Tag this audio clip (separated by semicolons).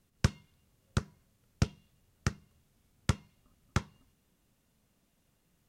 basketball; bounce; bouncing